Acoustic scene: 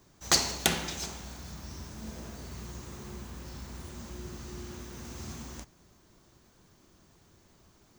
elevator